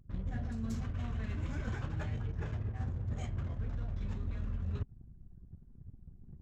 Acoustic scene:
bus